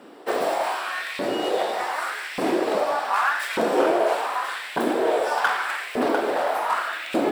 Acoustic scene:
crowded indoor